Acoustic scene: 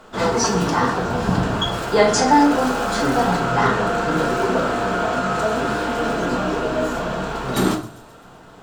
subway